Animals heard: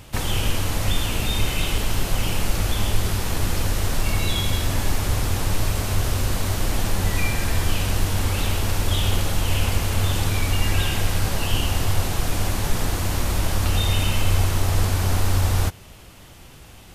Scarlet Tanager, Wood Thrush